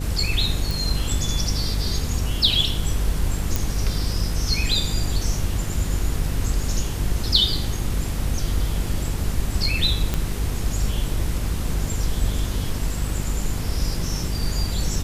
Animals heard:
Black-capped Chickadee, Black-throated Green Warbler, Blue-headed Vireo